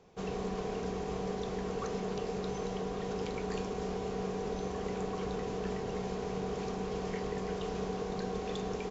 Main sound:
pump